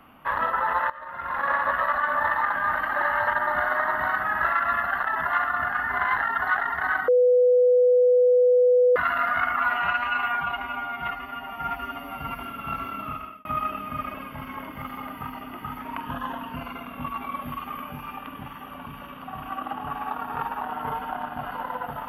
1907 creepy phonograph music
It's an old 1907 phonograph playing classical music
creepy, eerie, old, phonograph, record, spooky